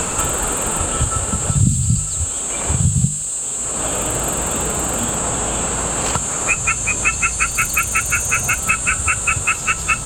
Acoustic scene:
park